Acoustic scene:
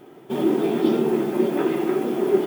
park